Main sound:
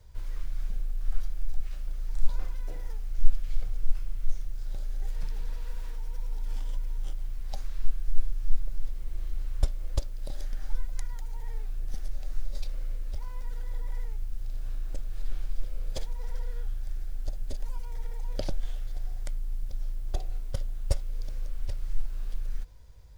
mosquito